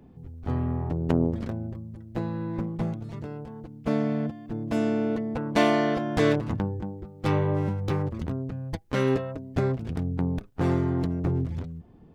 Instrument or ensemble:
acoustic guitar